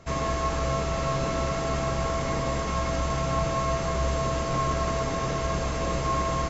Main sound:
fan